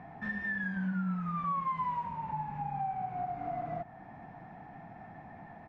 a sound of a police car going past
funny, effect, game, sound, sfx